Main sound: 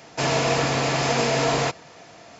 fan